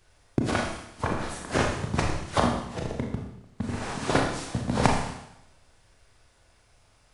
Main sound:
footsteps